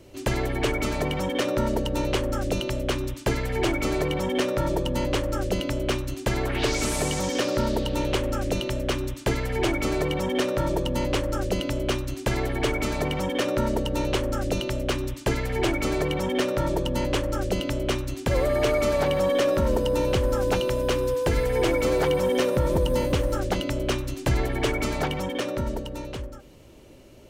sample with A key compatible with F#, 160 BPM, beat loop and a little gain to 1.3dB
clean, electro, chords, drum, bass, guitar, synth, electronic, electric